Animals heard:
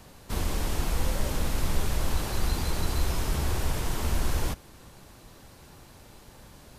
Mourning Dove, Yellow-rumped Warbler